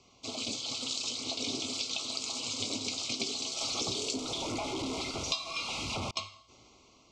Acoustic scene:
kitchen